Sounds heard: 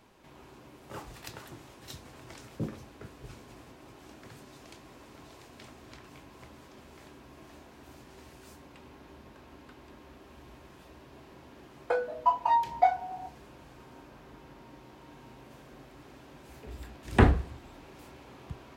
phone ringing, wardrobe drawer open close